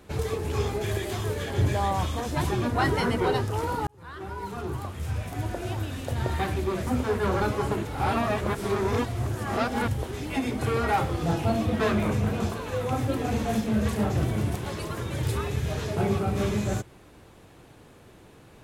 meiggs - 03 pleno paseo meiggs
commerce, paseo, meiggs, trade, santiago, chile, street, retail